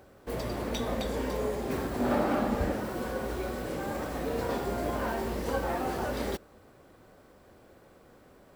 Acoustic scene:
restaurant